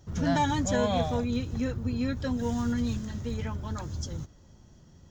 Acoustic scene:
car